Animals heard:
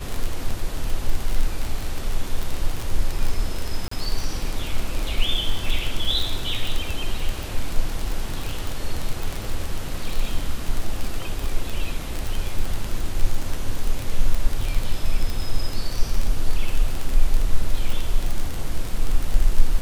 Black-throated Green Warbler, Blue-headed Vireo, Scarlet Tanager